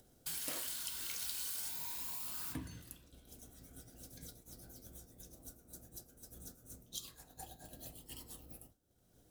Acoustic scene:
restroom